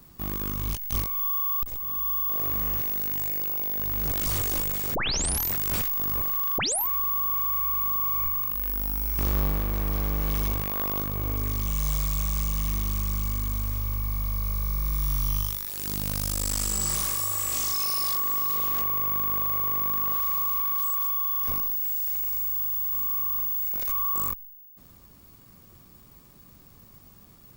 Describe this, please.
EM scan of a G4 powerbook. modulating noises and overtones. With sub audio to high frequency soundlayers. the sound changes drasticlly as the coil is being moved over the surface of the machine.
equipment: EM scanner, coil, Zoom H4
recorded in Dortmund at the workshop "demons in the aether" about using electromagnetic phenomena in art. 9. - 11. may 2008
em, noise, computer, powerbook